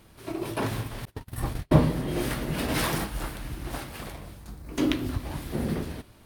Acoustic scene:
elevator